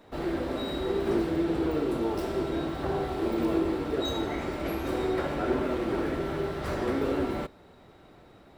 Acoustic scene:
subway station